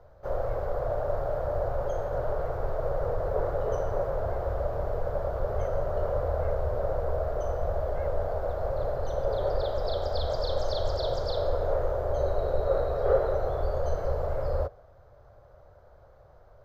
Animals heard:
Ovenbird, Red-breasted Nuthatch, Rose-breasted Grosbeak, Winter Wren